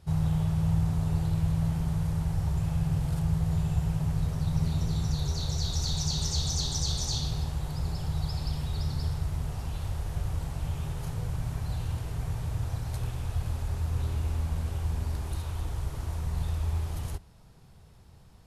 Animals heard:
Common Yellowthroat, Ovenbird